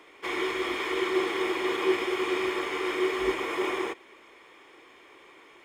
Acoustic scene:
car